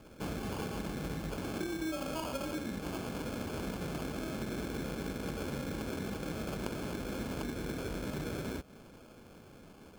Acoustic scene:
subway station